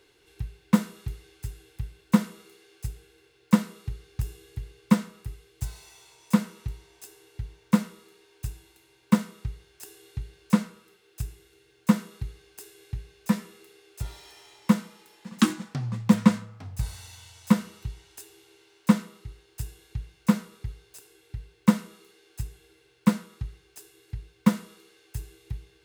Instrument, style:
drum kit, rock